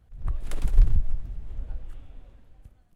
Colom repetit
eliminar, UPF-CS12